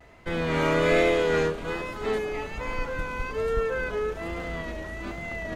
An Italian street performer playing the accordion. Various street noise in the background.